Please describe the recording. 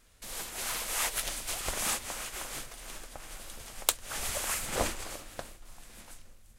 noises from a heavy-duty jacket being put on: nylon fabric rubbing, velcro, zipper and clip. Shure WL183, Fel preamp, Edirol R09 recorder